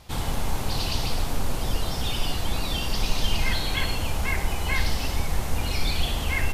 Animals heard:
Black-and-white Warbler, Red-eyed Vireo, Veery, White-breasted Nuthatch, Wood Thrush